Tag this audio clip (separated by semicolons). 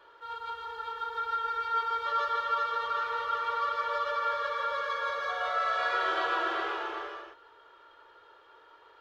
sequence; transformation; oboe